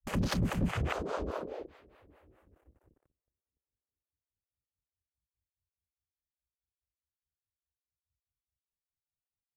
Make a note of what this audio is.
Venäläinen kk Maxim. Jykevää sarjatulta lähellä, kaikua.
Paikka/Place: Suomi / Finland / Hämeenlinna, Hätilä
Aika/Date: 01.11.1984